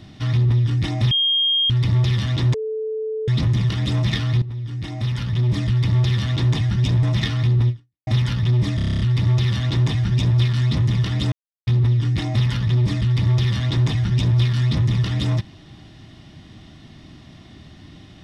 congo5guitar
acoustic, Drum, drums, guitar, improvised, loop, percussion